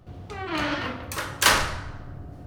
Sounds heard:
squeak